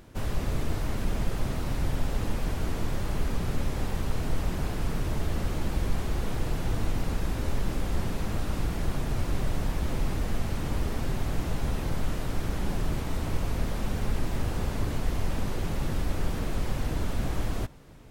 Waterfall 300 Sec, Half Size
Waterfall (designed / synthesized).